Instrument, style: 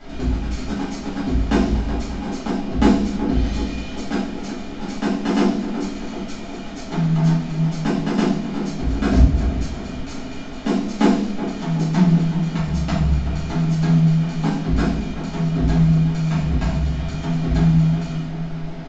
drum kit, jazz